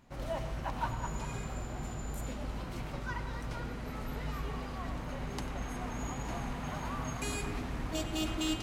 traffic medium Middle East busy intersection throaty cars motorcycles mopeds sandy grainy steps haze and horn honks2 fewer people arabic Gaza 2016
busy, city, East, intersection, medium, Middle, traffic